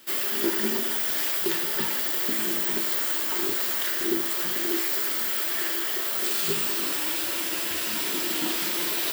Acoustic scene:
restroom